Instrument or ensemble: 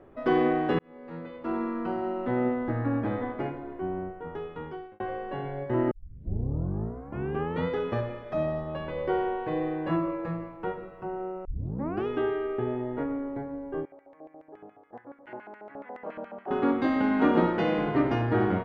solo piano